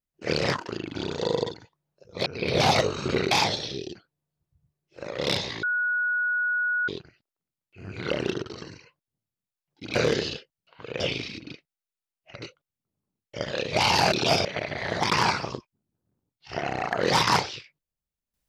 monster snarls 4
A more attack-y sounding monster snarl
animal, beast, creature, growl, hound, monster, snarl